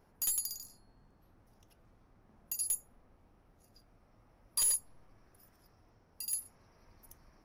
Metal bottle opener dropping on slate stone - outdoor ambi
Repeated drops of a small metal bottle opener onto the slate stone top of my balcony edge. Some Brooklyn street ambi audible.